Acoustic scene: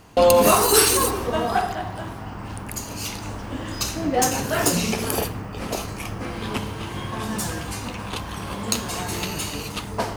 restaurant